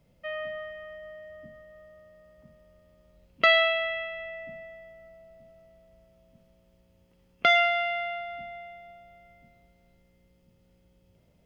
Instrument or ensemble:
electric guitar